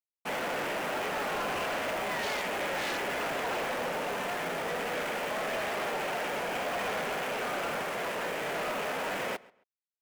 Large crowd medium distance stereo
A clean raw stereo recording of a about a thousand people chatting with each other. Almost no distinct dialogue. Recorded in stereo on an H4n. The microphone was positioned on the side of the crowd, close but not in the crowd. Recorded in a big space with huge ceilings--would be suitable for a theatre, auditorium, rally, sports game, etc., but an experienced editor might be able to make this into an outdoor scene as well. There might be minimal handling noise.